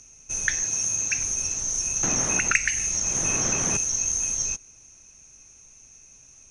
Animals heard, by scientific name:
Leptodactylus podicipinus